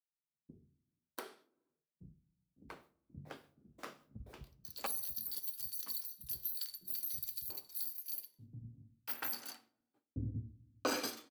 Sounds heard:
cutlery dishes, footsteps, keychain, light switch